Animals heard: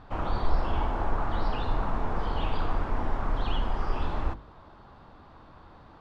Red-eyed Vireo